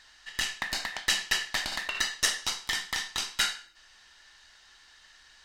IMPROV PERCS 135 2 BARS 130 BPM
Sources were placed on the studio floor and played with two regular drumsticks. A central AKG C414 in omni config through NPNG preamp was the closest mic. Two Josephson C617s through Millennia Media preamps captured the room ambience. Sources included water bottles, large vacuum cleaner pipes, wood offcuts, food containers and various other objects which were never meant to be used like this. All sources were recorded into Pro Tools through Frontier Design Group converters and large amounts of Beat Detective were employed to make something decent out of our terrible playing. Final processing was carried out in Cool Edit Pro. Recorded by Brady Leduc and myself at Pulsworks Audio Arts.
cleaner, beats, groovy, bottle, loop, lumber, funky, food, dance, drum-loop, container, metal, improvised, acoustic, drum, fast, loops, board, 130-bpm, hoover, beat, ambient, break, drums, garbage, industrial, music, breakbeat, beam, hard